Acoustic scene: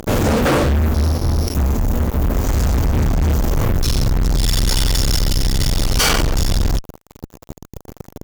elevator